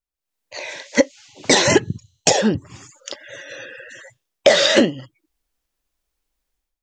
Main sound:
cough